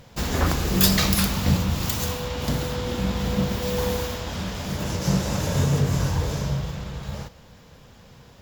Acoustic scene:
elevator